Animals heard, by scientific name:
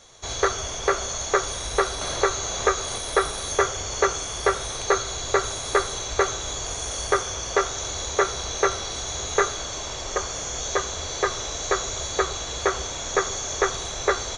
Boana faber